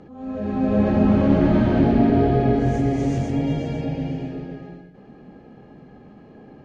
a short cut of ERH Angels made to fit my need (and yours...)
angel, voice